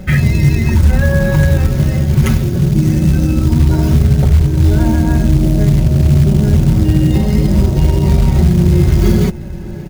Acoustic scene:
car